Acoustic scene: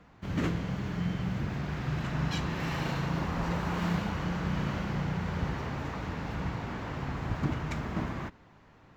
street